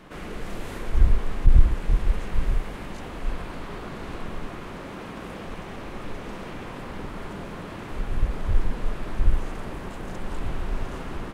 Summer Beach Storm (2)
Ambient recording of waves breaking on the beach at Bournemouth, UK during storm August 2021. Stereo recording 120degrees separation which produces quite a lot of wind noise. Recorded on Zoom H4n Pro using the built in mics.
beach, Bournemouth, cliff, coast, field-recording, ocean, sea, storm, surf, United-Kingdom, waves, wind